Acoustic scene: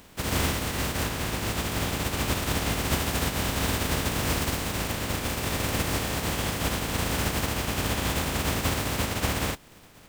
bus